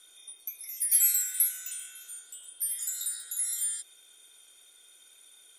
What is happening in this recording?
Set of windchimes similar to a belltree
recorded using Zoom H4n